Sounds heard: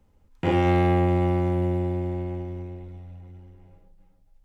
bowed string instrument, musical instrument, music